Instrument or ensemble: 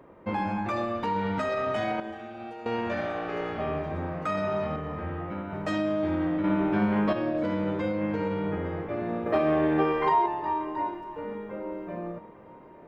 solo piano